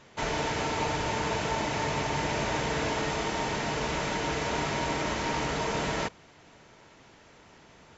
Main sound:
fan